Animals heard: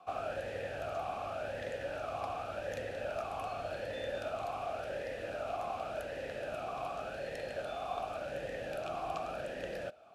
Black-capped Chickadee